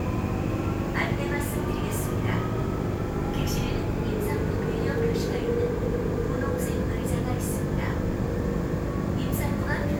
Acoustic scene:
subway